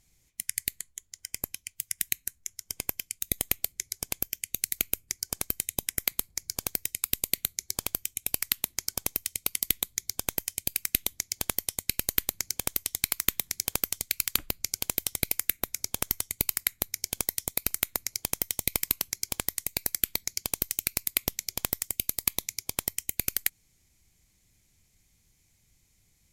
A stereo recording of the ratchet on a Carpenters Brace (As in bit and brace). Zoom H2 front on-board mics.